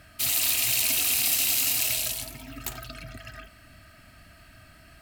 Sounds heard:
sink (filling or washing), water tap and faucet, domestic sounds and home sounds